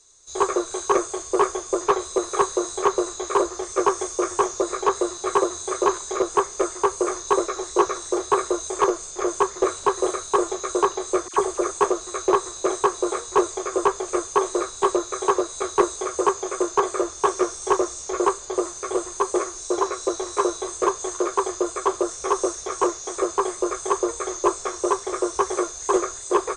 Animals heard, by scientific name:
Boana faber